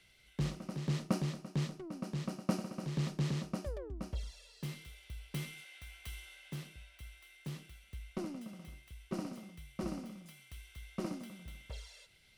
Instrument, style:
drum kit, latin